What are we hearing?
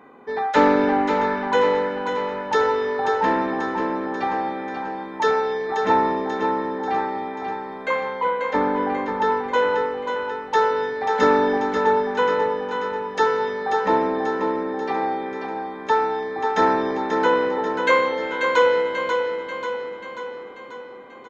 Lofi Piano loop Gmaj 90 BPM
90, samples, lofi, chill, packs, music, jazz, pianos, nostalgic, Gmaj, piano, sound, pack, loop, relaxing, lo-fi, Major, bpm, hiphop, sample, loops, G, melody